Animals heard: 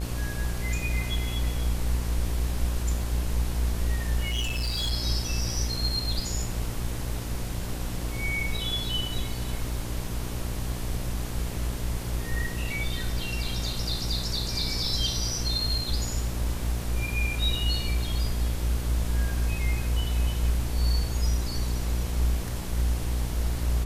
Black-throated Green Warbler, Hermit Thrush, Ovenbird